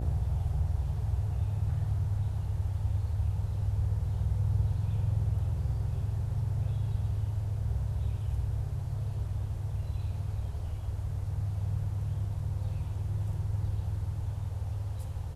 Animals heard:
Red-eyed Vireo